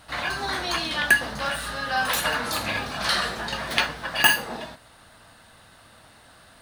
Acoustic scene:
restaurant